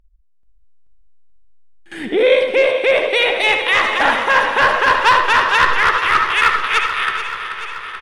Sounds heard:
laughter, human voice